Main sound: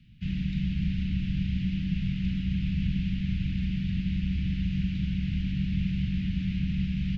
pump